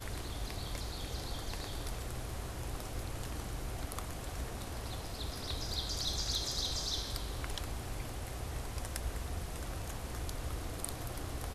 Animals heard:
Ovenbird